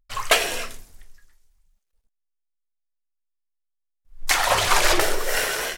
Swimming Breaking Surface
Breaking the surface of water after diving.